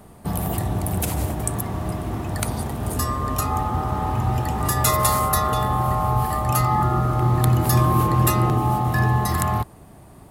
Recorded in my meditation garden at The White Lotus Lounge.
Completely FREE!
Nature, Meditation, Windchimes, Ambience, Relaxing